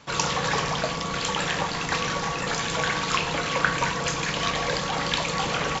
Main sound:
pump